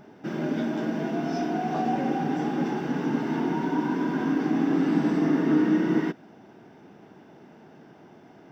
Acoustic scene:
subway